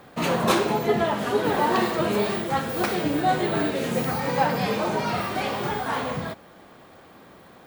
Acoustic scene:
crowded indoor